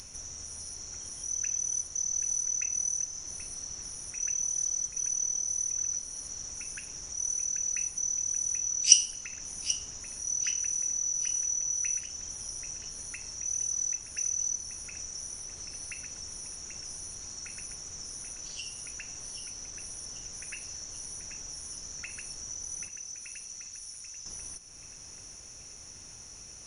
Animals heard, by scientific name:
Dendropsophus minutus, Leptodactylus podicipinus